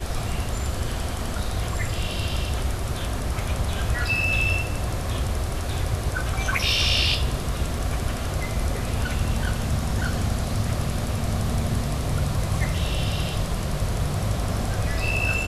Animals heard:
Red-winged Blackbird